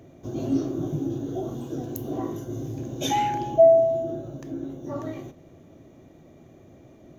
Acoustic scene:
subway